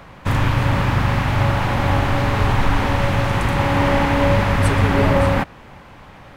110802-truck park on the kolding way
02.08.11: third day of my research project about truck drivers culture. about 18.00 p.m. several dozens km from Kolding in Denmark. car/truck parking. sound of passing by cars, parking cars, people voices. noise and drones.
field-recording, people, truck, denmark, cars, trucks, traffic, bang, kolding, car-park, crack, noise, steps, drone, voices, motorway